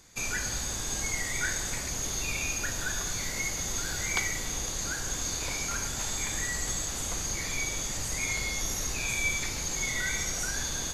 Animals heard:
White-necked Thrush, unidentified bird